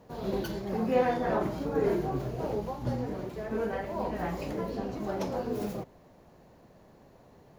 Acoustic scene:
crowded indoor